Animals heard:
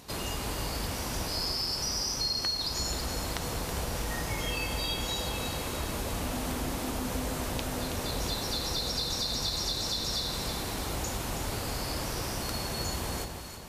Black-throated Green Warbler, Hermit Thrush, Ovenbird